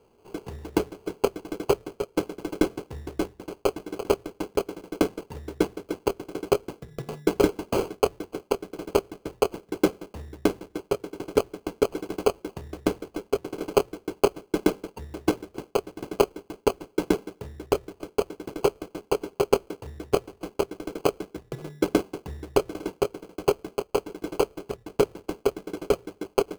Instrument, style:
drum kit, neworleans